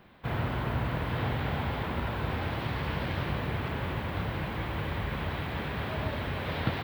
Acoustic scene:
residential area